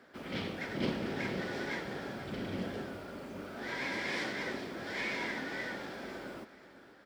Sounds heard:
wind